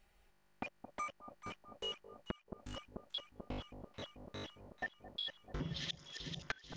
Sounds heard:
running water